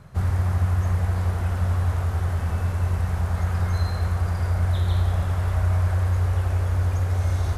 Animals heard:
Northern Cardinal, Song Sparrow